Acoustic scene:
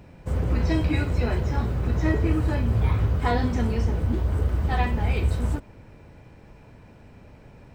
bus